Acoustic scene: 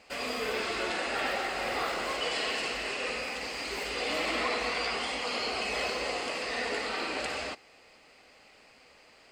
subway station